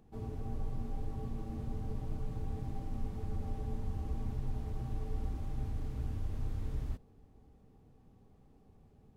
techno fx-03
techno fx pad texture plants rumble atmospheres ambiences noise dark Drum and Bass